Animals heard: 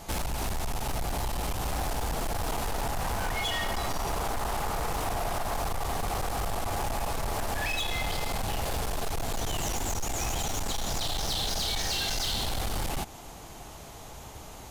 Black-and-white Warbler, Ovenbird, Rose-breasted Grosbeak, Wood Thrush